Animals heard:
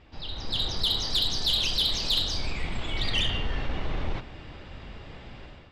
Black-and-white Warbler, Ovenbird, Red-eyed Vireo